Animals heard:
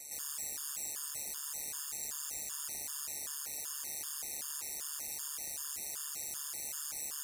Golden-crowned Kinglet